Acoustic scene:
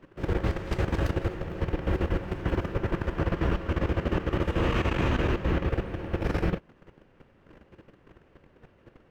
bus